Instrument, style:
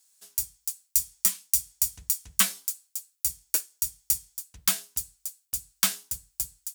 drum kit, rock